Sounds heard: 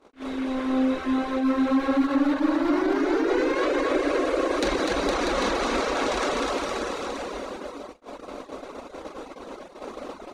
squeak